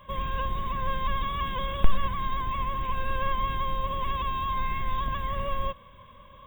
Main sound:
mosquito